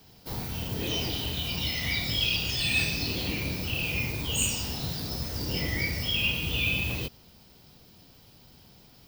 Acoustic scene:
park